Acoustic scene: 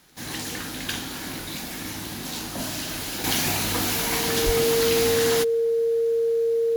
restroom